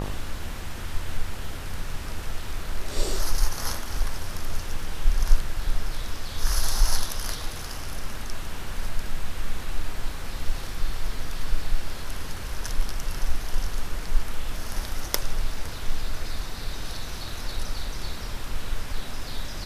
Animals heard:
Ovenbird